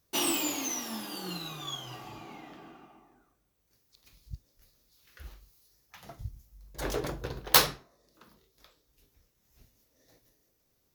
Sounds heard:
footsteps, vacuum cleaner, window open close